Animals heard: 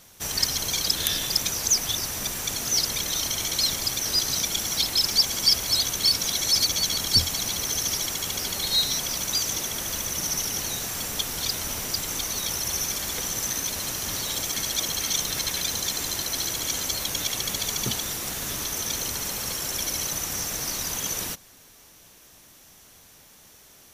African Pipit, Blacksmith Lapwing, Common Sandpiper